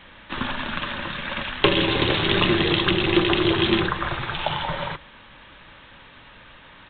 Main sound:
drip